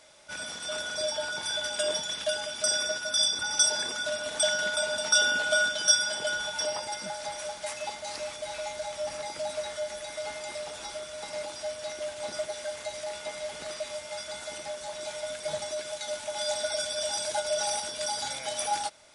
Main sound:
sheep or goat bleat